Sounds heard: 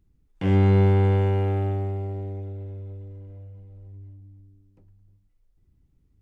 bowed string instrument, musical instrument, music